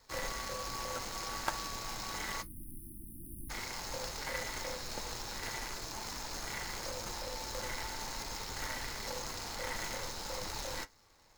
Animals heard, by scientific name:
Boana albopunctata, Boana lundii, Dendropsophus cruzi